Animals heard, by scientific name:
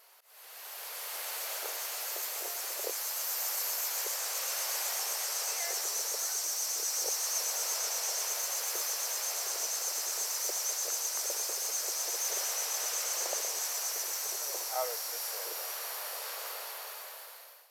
Neotibicen linnei